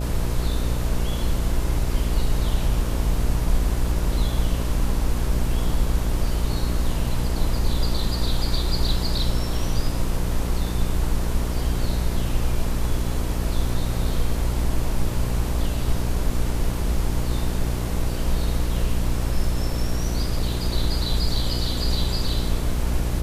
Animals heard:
Black-throated Green Warbler, Ovenbird, Red-eyed Vireo